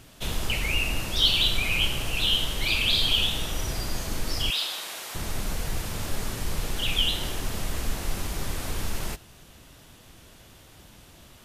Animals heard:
Black-throated Green Warbler, Red-eyed Vireo, Scarlet Tanager